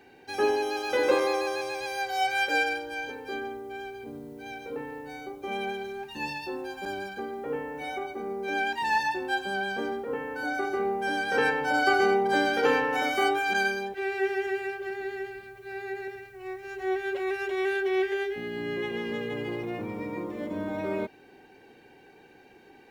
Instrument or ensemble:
accompanied violin